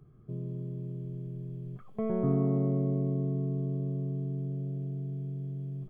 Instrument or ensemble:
electric guitar